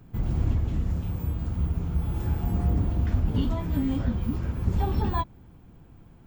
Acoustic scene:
bus